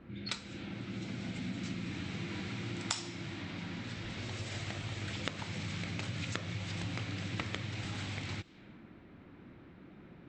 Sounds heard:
door open close, footsteps, light switch